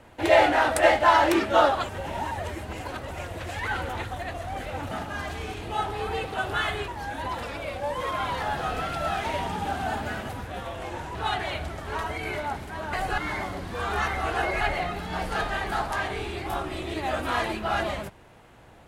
marcha de las putas y maracas 05 - gritos orgasmicos
Lucha por un orgasmo libre, colectivo y popular. A ver quien lleva la batuta, si el papa fuera mujer.
Trutruca presenta no, no. No, no, no, no. Nosotras decidimos como nos vestimos. Arriba las manos, abajo los calzones.
protest, santiago, silvestri, calle, gritos, leonor, putas, marcha, maracas, crowd, street, chile, protesta